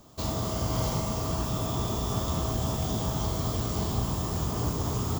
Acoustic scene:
park